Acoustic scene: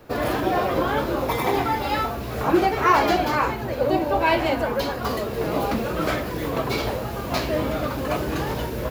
restaurant